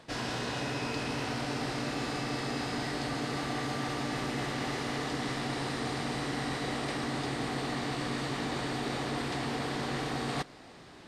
2 of 2 variations of recording a slurpy machine in action with my trusty DS-40 in a convenience store.
field-recording, interior, machine, store